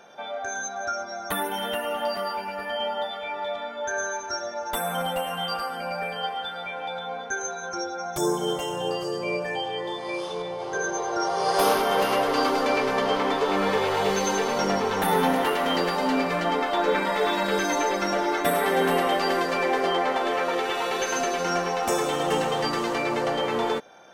Just like surfing stars in a dream
ambience, ambient, atmos, atmosphere, background, EDM, Magic